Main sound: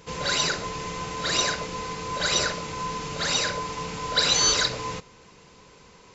slide rail